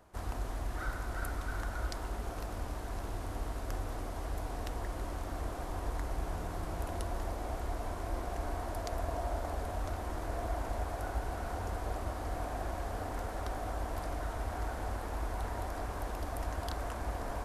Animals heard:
American Crow